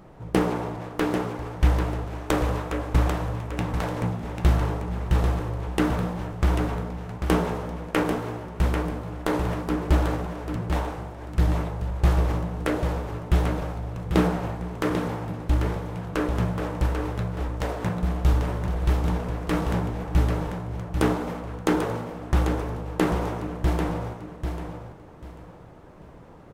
binaire lent 70
4/4 slow daf rythm with rode NT4 mic, presonus preamp